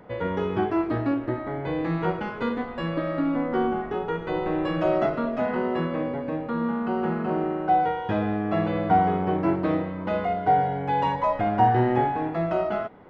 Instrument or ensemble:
solo piano